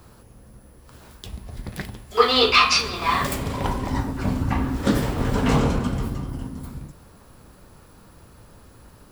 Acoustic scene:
elevator